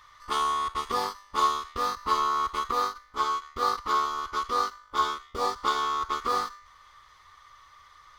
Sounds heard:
harmonica, musical instrument, music